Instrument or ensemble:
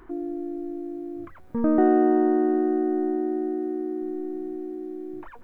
electric guitar